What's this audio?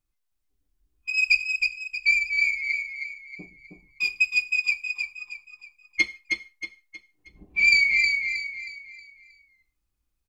Metal Door Squeaks
A mono recording of a woodstove door hinge squeaking, after 58 seconds the handle is forced to squeal.